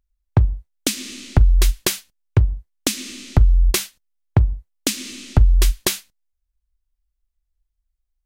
minimal drumloop no cymbals
acid, beats, club, dance, drop, drumloops, dub-step, electro, electronic, glitch-hop, house, loop, minimal, rave, techno, trance